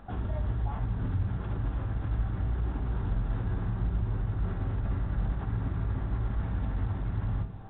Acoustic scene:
car